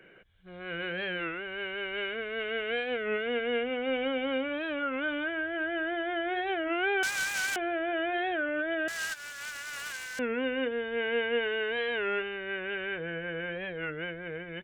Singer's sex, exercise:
male, scales